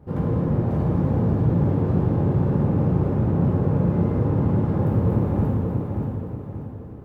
Ambient flight airlines airport
airport, flight